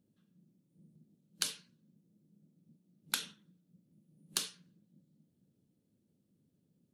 Resonant light switch on and off
A light switch flicks on and off in an empty room. (Like, a totally empty room. No furniture, or anything.)
click, light, light-switch, off, switch, switches, toggle